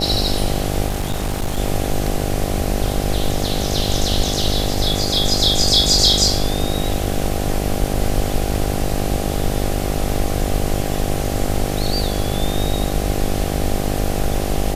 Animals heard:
Eastern Wood pewee, Ovenbird, Pine Warbler